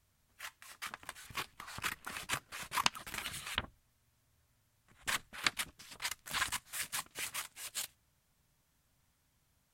Recording of sheets of paper being cut.